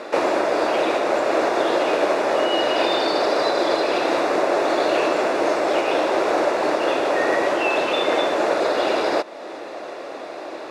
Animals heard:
Blackburnian Warbler, Dark-eyed Junco, Hermit Thrush, Red-eyed Vireo